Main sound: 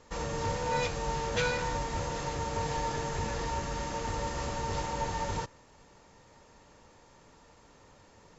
slide rail